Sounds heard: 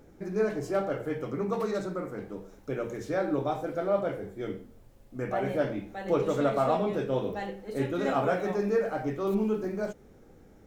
conversation, speech, human voice